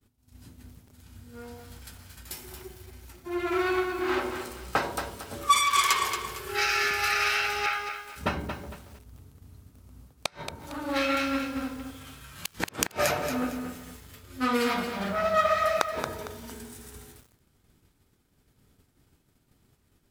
Metal Gate 01
Metal gate on a trailer opening and closing.
closing, creak, gate, metal, opening